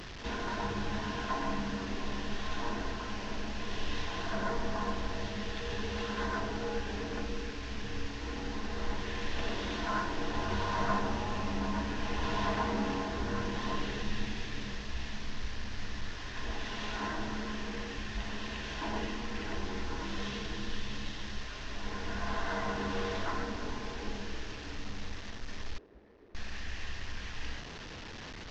GGB suspender SE60SW
Contact mic recording of the Golden Gate Bridge in San Francisco, CA, USA at southeast suspender cluster #60. Recorded December 18, 2008 using a Sony PCM-D50 recorder with hand-held Fishman V100 piezo pickup and violin bridge.
wikiGong, contact, Fishman